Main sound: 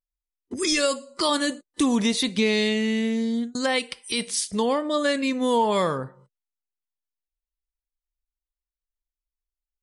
speech